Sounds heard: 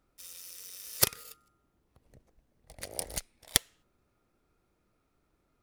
camera, mechanisms